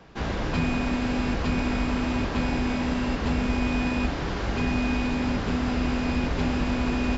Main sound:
slide rail